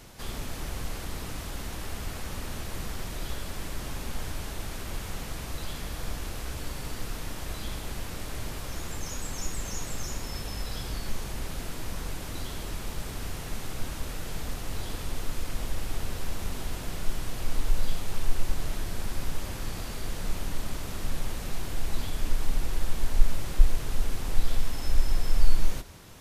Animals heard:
Black-and-white Warbler, Black-throated Green Warbler, Yellow-bellied Flycatcher